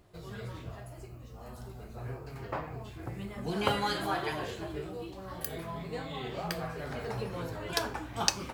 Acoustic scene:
crowded indoor